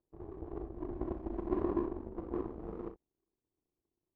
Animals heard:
White-crowned Sparrow, unidentified bird